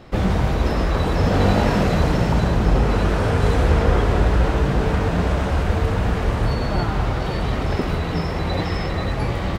Marseille quiet street
Ambient recording of one quiet street in Marseille.
Cars, people, summer.
Setup: Sennheiser mkh60>SD MixPre>Zoom H6